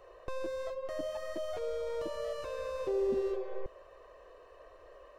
Pad riff 4
riff, 4, pad